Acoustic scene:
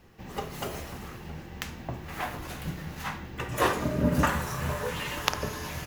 restroom